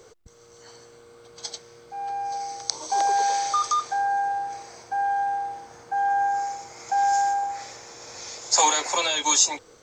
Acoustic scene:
car